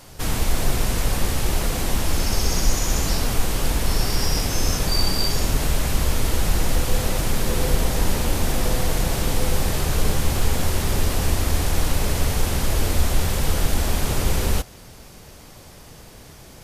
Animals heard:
Black-throated Green Warbler, Northern Parula